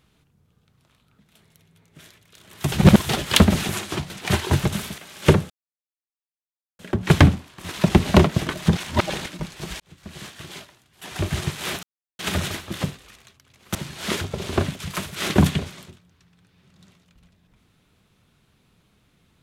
Revolving Trash
I make this soundtrack revolving my own trash can.
revolving, Trashcan